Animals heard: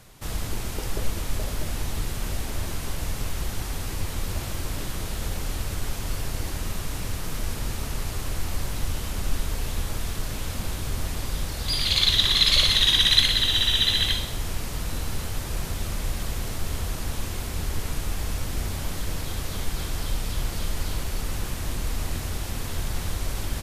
Hairy Woodpecker, Ovenbird